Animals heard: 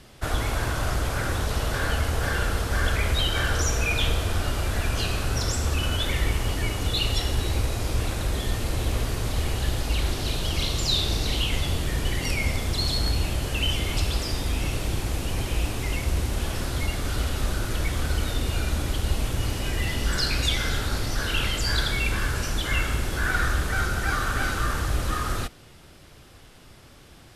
American Crow, Gray Catbird, Ovenbird